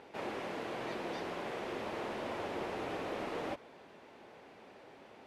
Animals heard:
Hawaii Amakihi